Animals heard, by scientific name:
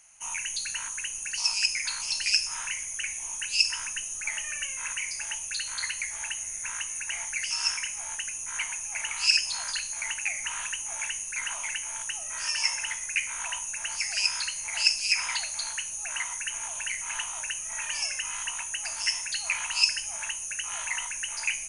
Dendropsophus minutus, Dendropsophus nanus, Leptodactylus podicipinus, Physalaemus albonotatus, Physalaemus cuvieri, Scinax fuscovarius